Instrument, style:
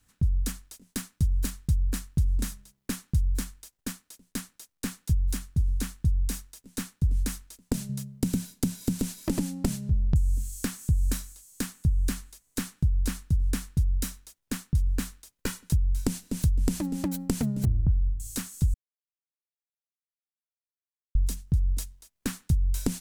drum kit, neworleans